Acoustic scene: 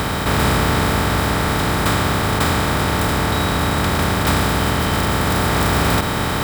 subway station